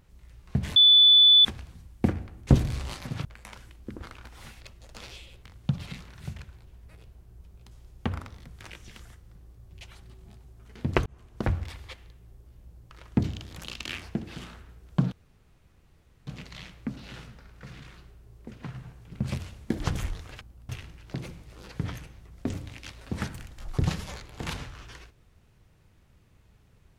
pasos en el escenario de un teatro. footsetps in the scenario of a theatre